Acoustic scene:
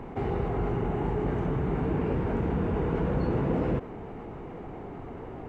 subway